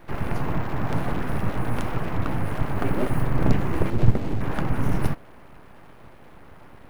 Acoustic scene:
residential area